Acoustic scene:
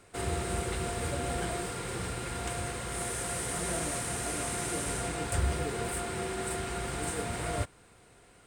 subway